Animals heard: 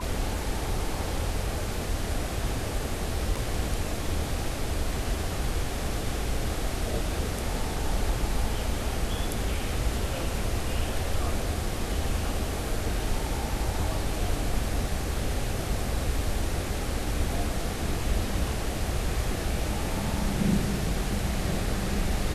Scarlet Tanager